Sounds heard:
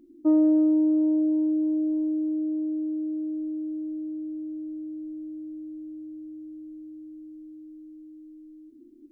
bass guitar, guitar, plucked string instrument, musical instrument, music